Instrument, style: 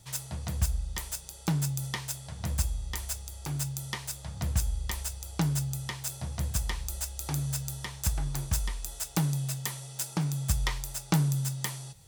drum kit, afrocuban